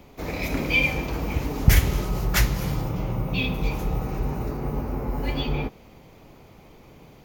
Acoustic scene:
elevator